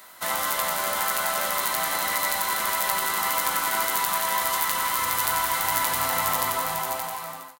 laser surgery
A dynamic dark ambient soundscape with mysterious technologic vibe.
film, free, surgery, ambient, electronic, soundscape, soundtrack, medicine, game, cyber, movie, cyberpunk